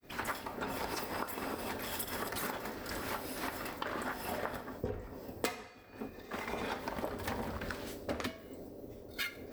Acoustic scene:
kitchen